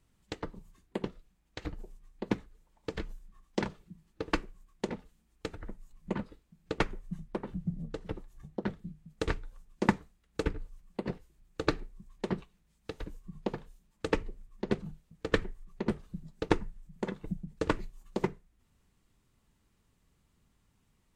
Walking with slipper on the wooden ground. Recorded with a Blue Yeti.
walk, slipper, walking, floor